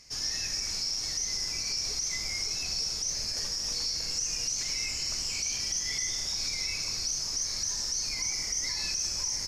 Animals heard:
Black-tailed Trogon, Dusky-throated Antshrike, Gray-fronted Dove, Hauxwell's Thrush, Long-billed Woodcreeper, Spot-winged Antshrike, unidentified bird